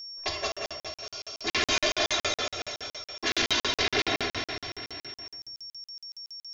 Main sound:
cough